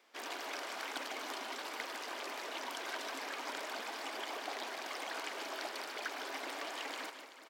Babbling Brook 01
30 sec clip of the babbling East Allen river running over rocks in Northumberland, England. Taken from HD video recorded using Canon DSLR 3rd June 2017